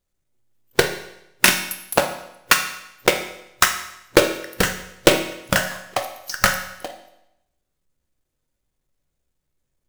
fast walking with crutches on tile
walking quickly with a set of crutches on a tile floor